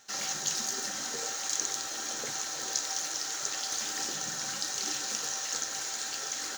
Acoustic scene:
restroom